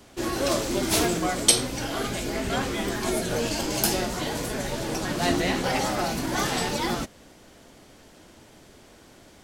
crowd int medium murmur restaurant busy buffet dishes cutlery tinkling Montreal, Canada
busy, Canada, dishes, medium, murmur